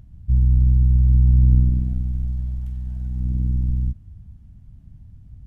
FR ventilador 01
Ventilador de mesa grabado de cerca.ç
A closeup of a fan motor.
Recorded with Tascam Im2x
Electric, Engine, Fan, Motor, Ventilador